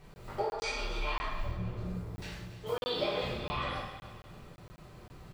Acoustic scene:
elevator